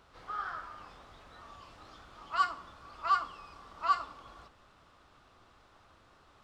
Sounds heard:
crow, bird, wild animals, animal